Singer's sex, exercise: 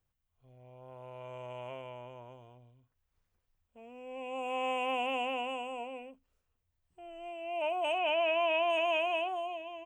male, long tones